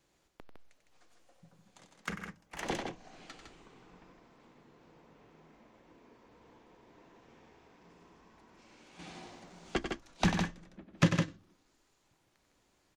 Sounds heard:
window open close